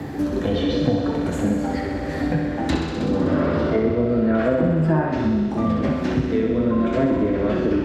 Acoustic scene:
restaurant